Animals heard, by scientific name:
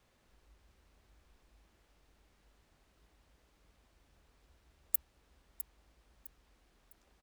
Poecilimon ornatus